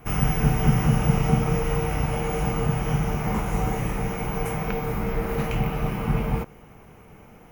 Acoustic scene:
elevator